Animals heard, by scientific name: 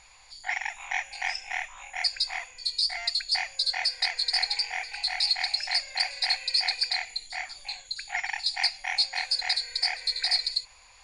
Boana raniceps, Dendropsophus nanus, Leptodactylus podicipinus, Physalaemus albonotatus, Scinax fuscovarius